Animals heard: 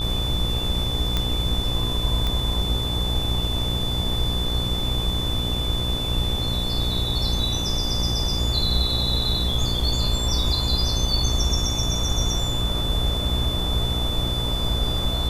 Black-throated Green Warbler, Hairy Woodpecker, Winter Wren